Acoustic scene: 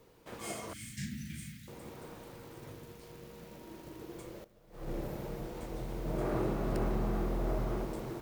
elevator